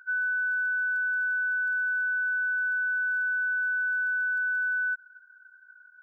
A 15 second sample of 15khz. produced in audacity for a request.
15khz, noise, tone